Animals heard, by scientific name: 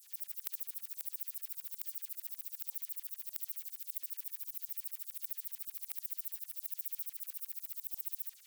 Metrioptera saussuriana